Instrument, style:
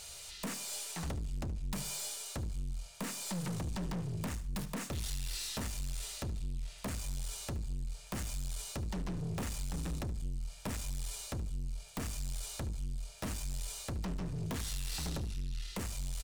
drum kit, rock